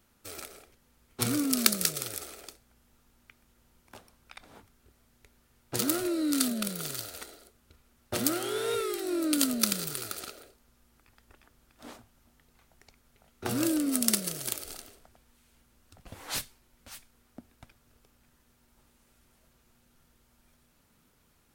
Grinding more herbs in a coffee grinder.
coffee, grinder